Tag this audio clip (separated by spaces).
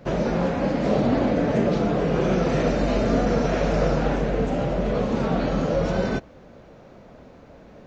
arrival international hall binaural indoor airplane field-recording ambience baggage journey plane trip airport passenger person terminal environment train transport ambient tourism aircraft speech record jet travel tourist traveler departure vacation